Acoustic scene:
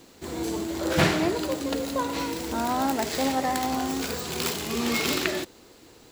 restaurant